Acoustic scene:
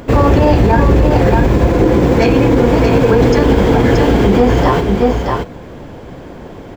subway